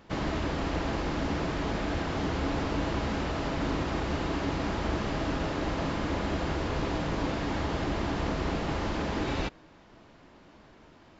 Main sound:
fan